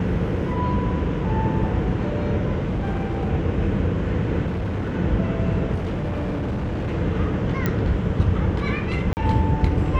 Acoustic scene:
park